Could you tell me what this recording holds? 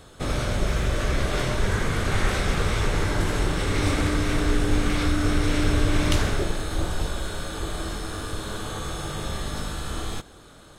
electric hoist
I recorded the sound in the studio of a sculptor Yves Dana. He works with large blocks of marble that he moves from one side to the other of its beautiful space.
electric, factory, hoist, workshop